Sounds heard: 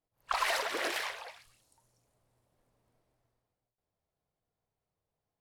water, splash and splatter, liquid